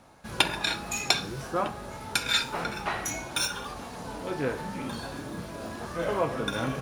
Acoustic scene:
restaurant